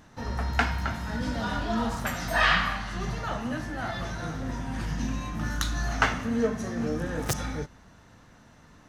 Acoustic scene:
restaurant